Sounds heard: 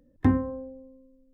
bowed string instrument, musical instrument, music